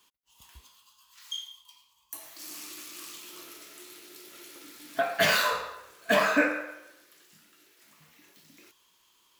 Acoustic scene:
restroom